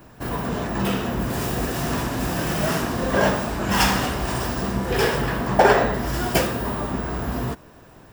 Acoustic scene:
cafe